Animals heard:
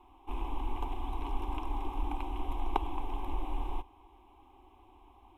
Red-eyed Vireo